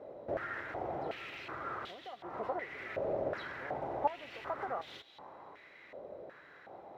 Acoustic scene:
residential area